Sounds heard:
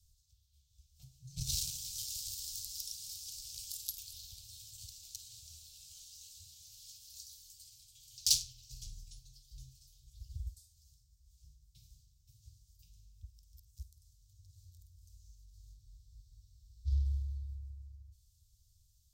door open close, footsteps, keychain, toilet flushing